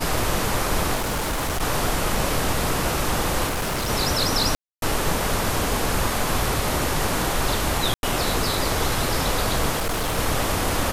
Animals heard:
Fox Sparrow, MacGillivray's Warbler